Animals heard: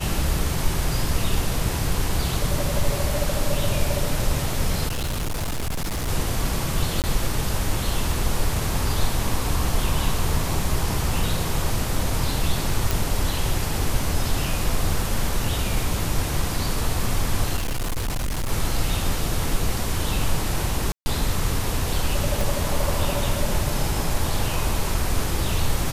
American Crow, Black-throated Green Warbler, Pileated Woodpecker, Red-eyed Vireo